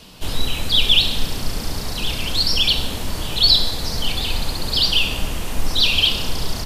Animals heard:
Chipping Sparrow, Pine Warbler, Red-eyed Vireo